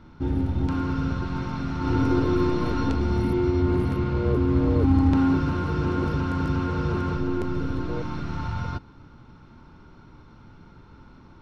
Weird drone with glitches and other things going on to make it more interesting.